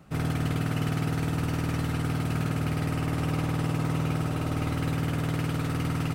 Boat starting.
I recorded this audio file in a bangka (small motor boat)), near Tablas island (Romblon, Philippines)
When the recordings starts, the boat skipper rows to go away from the shore. Then, he starts the engine, and accelerates.
Recorded in November 2016, with an Olympus LS-3 (internal microphones, TRESMIC ON).
High pass filter 160Hz -6dB/oct applied in Audacity.